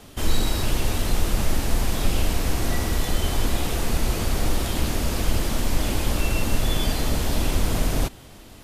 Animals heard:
Hermit Thrush, Red-eyed Vireo